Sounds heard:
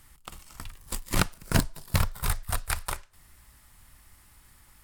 tearing